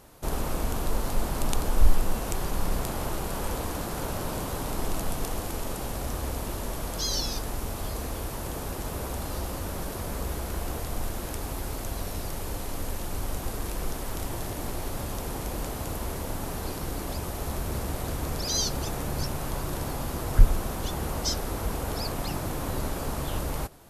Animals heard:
Hawaii Amakihi